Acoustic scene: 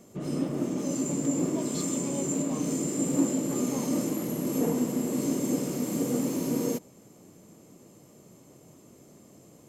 subway